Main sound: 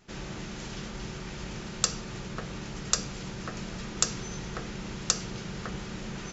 valve